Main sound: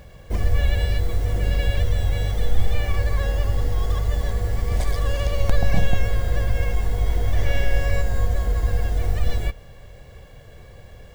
mosquito